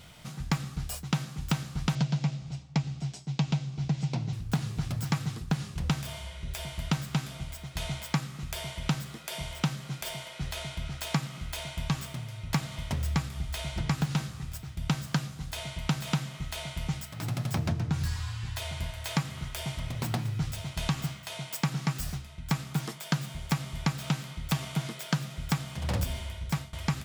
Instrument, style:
drum kit, latin